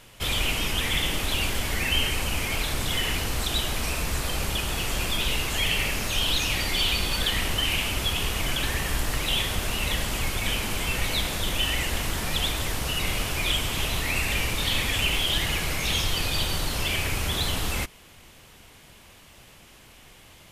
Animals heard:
American Robin, Hermit Warbler